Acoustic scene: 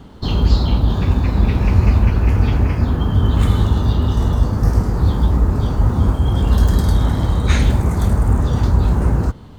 park